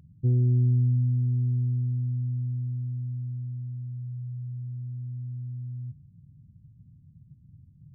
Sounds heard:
bass guitar, guitar, plucked string instrument, musical instrument, music